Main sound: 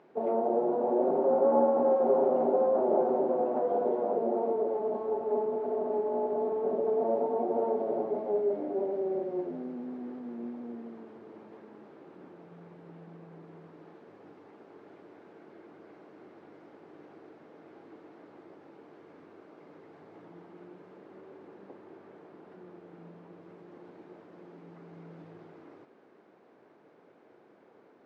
wind